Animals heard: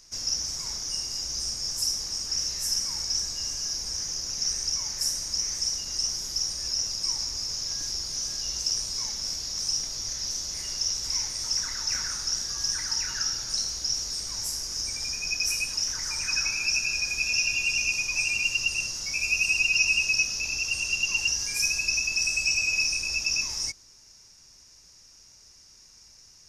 Barred Forest-Falcon, Gray Antbird, Screaming Piha, Thrush-like Wren, unidentified bird